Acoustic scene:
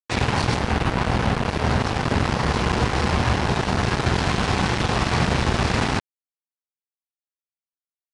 residential area